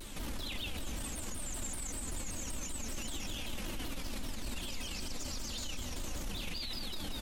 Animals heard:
Black-and-white Warbler, Black-throated Blue Warbler, Eastern Wood pewee, Red-eyed Vireo